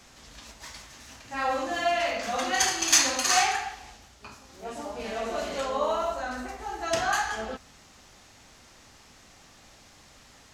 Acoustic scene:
crowded indoor